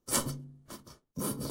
EMPTY DIFFERENT TUBES WITH SOAP SHAMPOO OR JELLY